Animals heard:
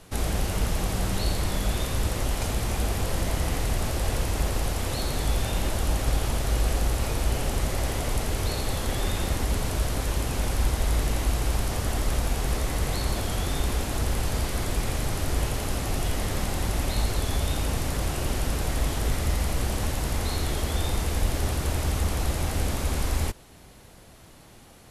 Eastern Wood-Pewee